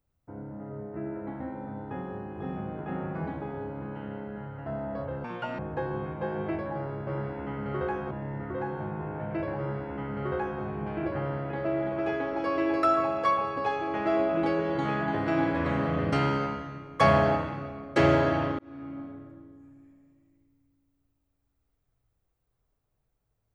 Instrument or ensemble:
solo piano